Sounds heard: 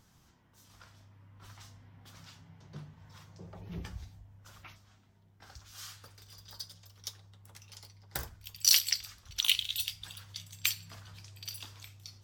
footsteps, keychain